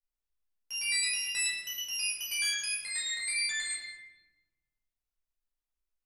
A simple computer music, high beeps.